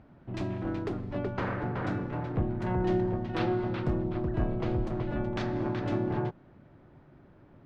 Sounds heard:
keyboard (musical), musical instrument, music